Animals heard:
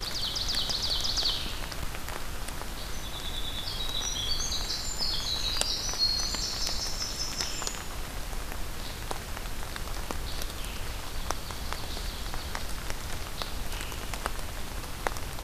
Ovenbird, Pine Warbler, Scarlet Tanager, Winter Wren